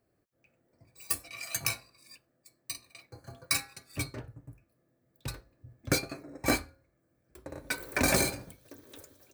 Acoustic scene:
kitchen